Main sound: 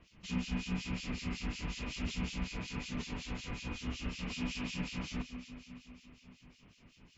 slide rail